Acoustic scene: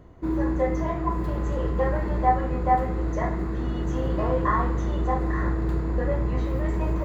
subway